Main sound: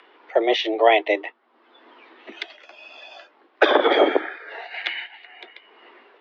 cough